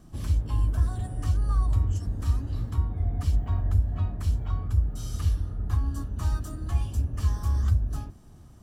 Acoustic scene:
car